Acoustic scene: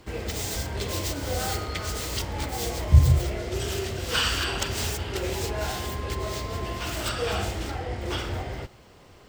restaurant